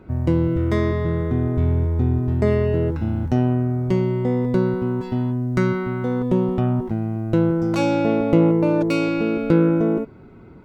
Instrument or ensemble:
acoustic guitar